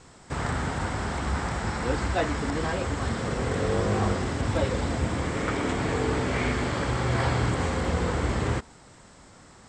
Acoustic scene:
street